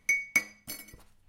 kitchen drum percussion jar tap sound hit